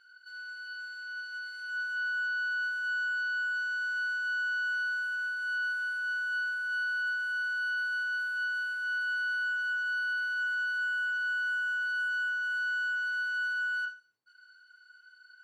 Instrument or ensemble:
baroque soprano recorder